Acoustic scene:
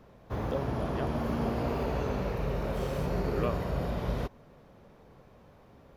street